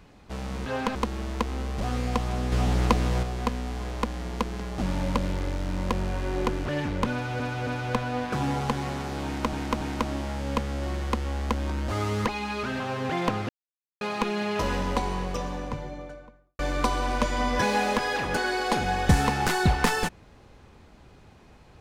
short loops 01 02 2015 4 short 1
made in ableton live 9 lite with use of a Novation Launchkey 49 keyboard
- vst plugins : Alchemy
game loop short music tune intro techno house computer gamemusic gameloop